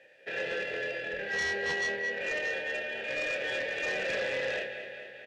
Horror theme
I was messing around with audacity and paul-stretch. And geezzzz. This is like Satan's choir and instruments-from-the-underworld had a baby.